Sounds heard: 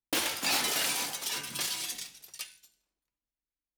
shatter, glass